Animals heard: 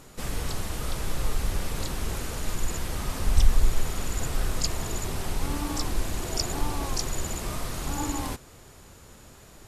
Egyptian Goose